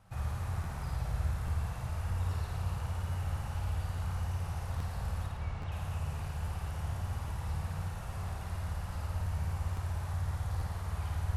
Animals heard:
Baltimore Oriole, Northern Flicker